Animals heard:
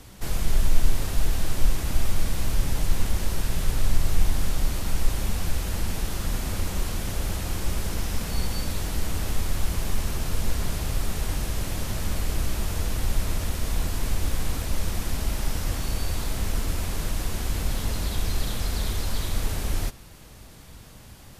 Black-throated Green Warbler, Ovenbird